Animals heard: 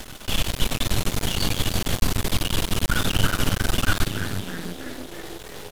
American Crow, Eastern Wood pewee, Red-eyed Vireo